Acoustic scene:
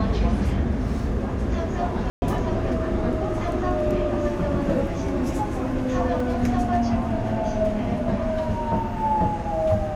subway